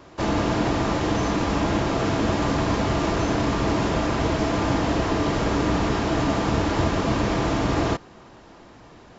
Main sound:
fan